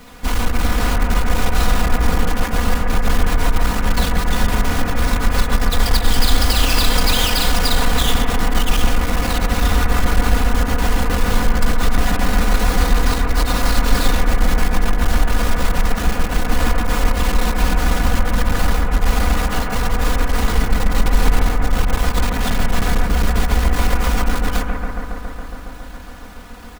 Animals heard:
Blue-headed Vireo, Ovenbird, Scarlet Tanager